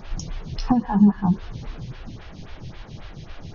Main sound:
laughter